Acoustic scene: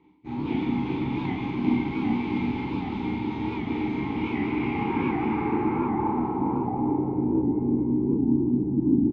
bus